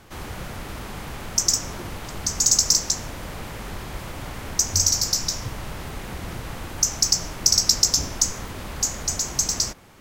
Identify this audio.
D790 Vogels voor de molen loop
I stayed in an old watermill in Brittany this autumn, and recorded the late-afternoon silence and birdsongs. Relaxing! Some soft noises from the house can be heard.